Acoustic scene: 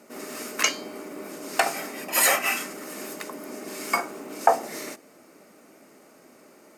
kitchen